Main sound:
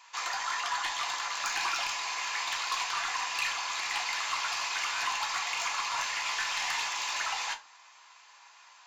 pump